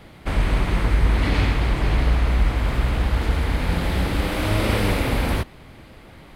Here are a few minutes of traffic, recorded in Crieff, Scotland, standing in front of McNees, an independent deli and takeaway sandwich shop in the High Street. Shame, that one can´t record smells. Soundman OKM II and Sharp Minidisk MD-DR 470H.